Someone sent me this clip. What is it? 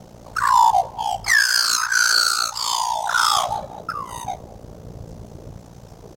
Australian Magpie
Magpie family group singing/calling in the morning in Kings Park Perth Western Australia. Magpies call in family groups to locate each other, acert dominance and too defend their territory.
Bird, Sounds, Magpie, Song, Field-recording, Call, Australian, Chorus, Morning